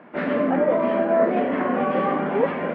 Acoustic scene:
crowded indoor